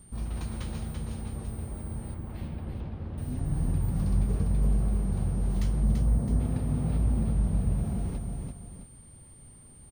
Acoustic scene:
bus